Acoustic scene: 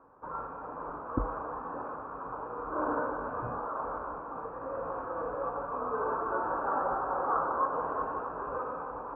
subway station